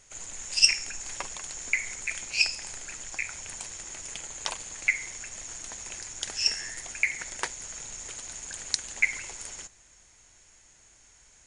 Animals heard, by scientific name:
Dendropsophus minutus, Leptodactylus podicipinus, Pithecopus azureus